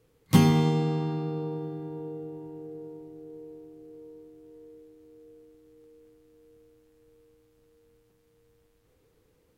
yamah Cm7
Yamaha acoustic guitar strummed with metal pick into B1.
chord, c, amaha, guitar, minor, acoustic, 7th